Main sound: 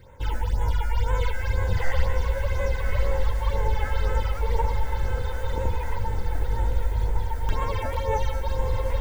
mosquito